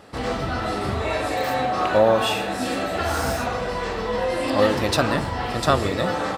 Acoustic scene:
cafe